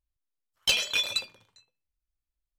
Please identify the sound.
Battle falling
Sound of falling glass battles.
battle, falling, glass